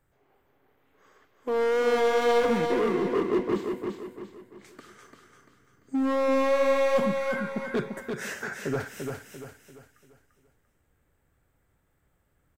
Old mans scream